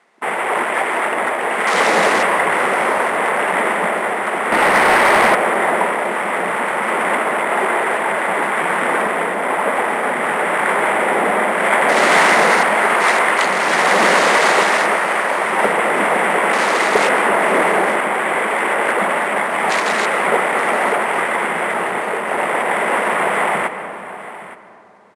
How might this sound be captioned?
Waves on shore of lake maggiore
Recorded under small bridge going into water. Waves break on a small beach at lake maggiore.
Recorded in Ticino (Tessin), Switzerland.